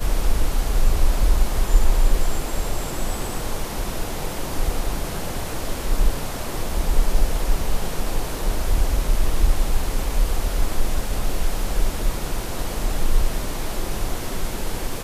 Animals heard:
Golden-crowned Kinglet